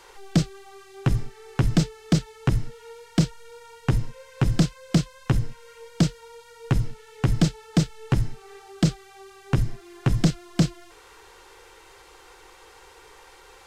decent beat
Sad music, hip-hop beat.
beat, decent, drum, Hip-Hop, kick, music, rap